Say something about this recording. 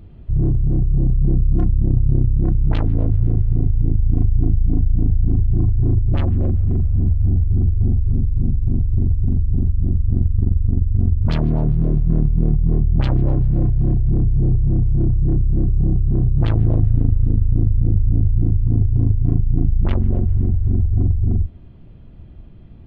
time night mares bass
70, 140, neurofunk, wobble, techno, bass, psytrance, breaks, dubstep